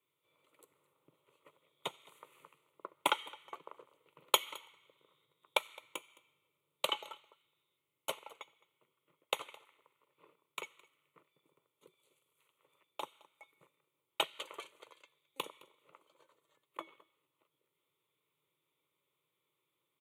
Pick axe striking rocks #2
Pick striking rocks at road cutting, Leith, Tasmania, shovel put down at start. Recorded on a Marantz PMD 661 with a Rode NT4 at 11:35 pm, 15 Feb 2021, Take 2
dig, Field-recording, pick-axe, rock, shovel